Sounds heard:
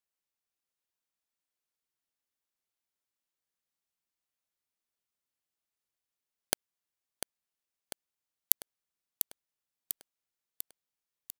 camera, mechanisms